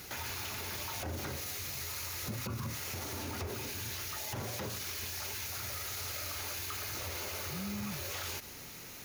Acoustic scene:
kitchen